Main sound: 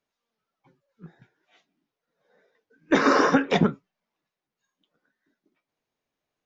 cough